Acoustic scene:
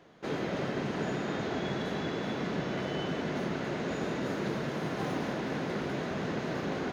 subway station